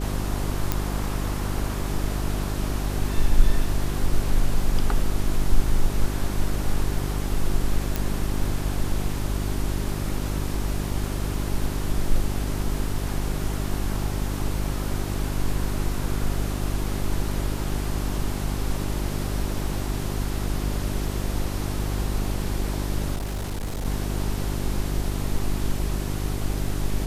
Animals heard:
Blue Jay